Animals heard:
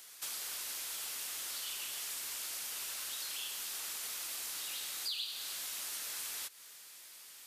Red-eyed Vireo